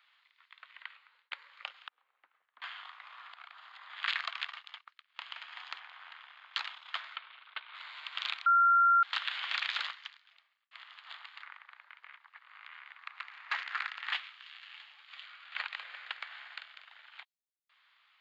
Ice 5 - Slow
Derived From a Wildtrack whilst recording some ambiences
field-recording, walk, footstep, ice, frozen, sound, step, winter, foot, freeze, frost, crack, effect, cold, snow, BREAK